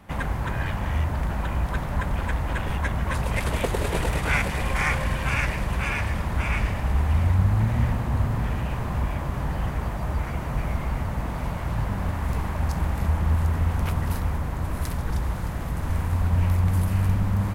Maksimir pond
ducks flying at night over the pond in MaKsimir Park, Zagreb, Croatia, march 2012